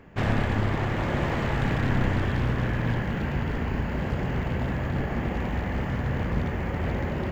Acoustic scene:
street